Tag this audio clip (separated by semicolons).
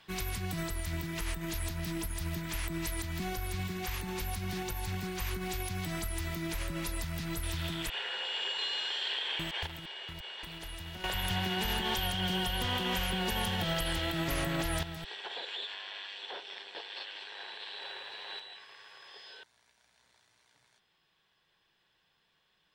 wave; star; radio; sounds; future; space; SUN